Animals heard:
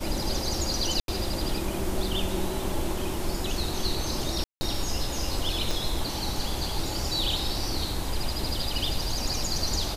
Chestnut-sided Warbler, Common Yellowthroat, Dark-eyed Junco, Eastern Wood pewee, Indigo Bunting, Red-eyed Vireo